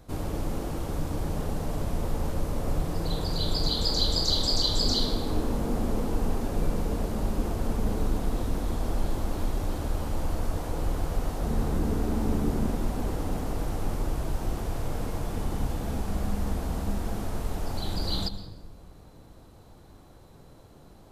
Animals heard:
Hermit Thrush, Ovenbird